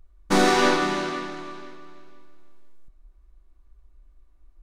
music game, dun 1
Music created in Garage Band for games. A dun-like sound, useful for star ranks (1, 2, 3, 4, 5!)